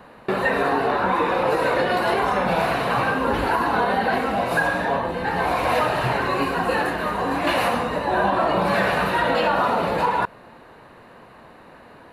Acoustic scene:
cafe